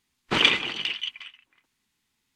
Lego fall apart1
One of several classic Lego star wars sounds that i recreated based on the originals. It was interesting...legos didn't really make the right sounds so I used mega blocks.